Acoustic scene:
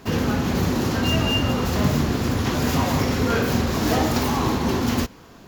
subway station